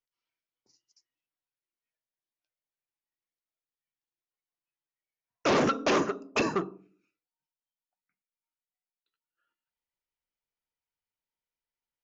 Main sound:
cough